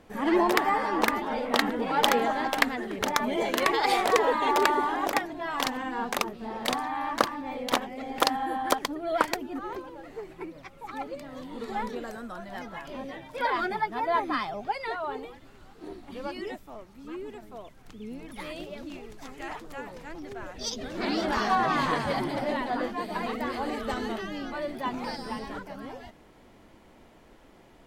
Nepali Village Song
A group of Nepalis singing to my wife.